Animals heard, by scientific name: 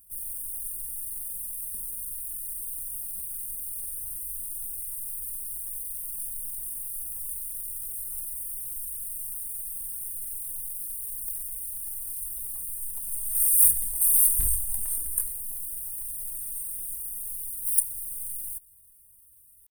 Poecilimon elegans